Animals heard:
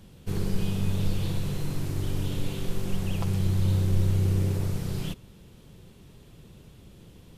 Red-eyed Vireo